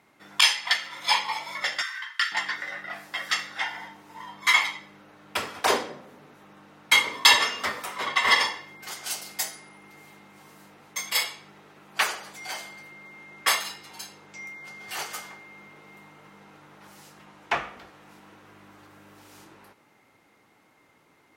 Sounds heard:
cutlery dishes, microwave, phone ringing